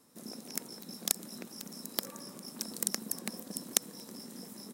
Fire crackling the wood and carbon waiting his moment to cook argentinian roast.
Location: Nono, Cordoba, Argentina.
burning, fire